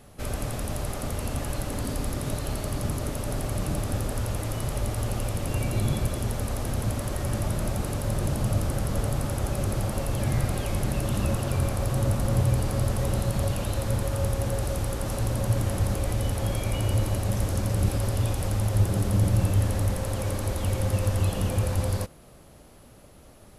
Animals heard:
Baltimore Oriole, Wood Thrush